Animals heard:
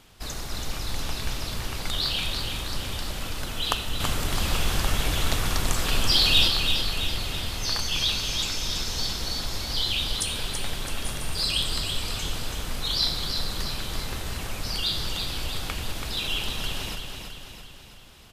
Eastern Chipmunk, Indigo Bunting, Ovenbird, Red-eyed Vireo, Wood Thrush